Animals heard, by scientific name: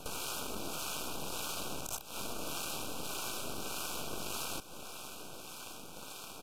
Chorthippus dichrous